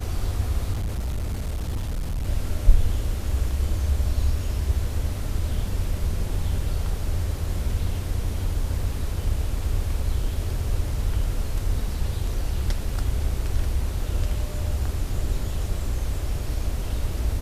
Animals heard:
Black-and-white Warbler, Red-eyed Vireo